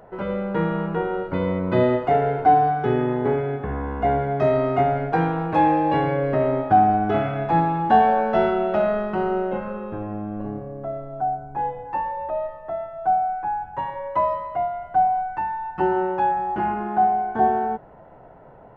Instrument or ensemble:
solo piano